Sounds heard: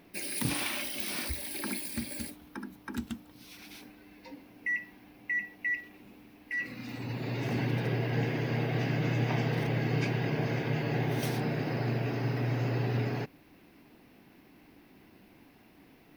microwave, toilet flushing